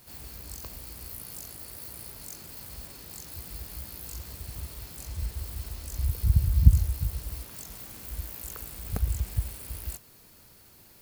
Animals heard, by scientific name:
Gampsocleis glabra